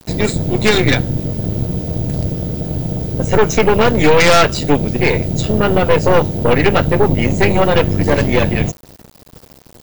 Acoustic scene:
car